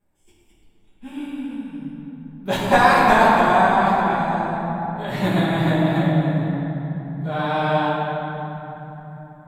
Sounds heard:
giggle, laughter, human voice